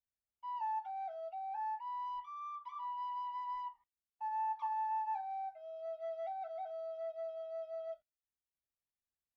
Native American flute de-noised and de-breathed
De-noised and de-breathed from SpawnofSirius. Original:
music, flute, e-minor, native-american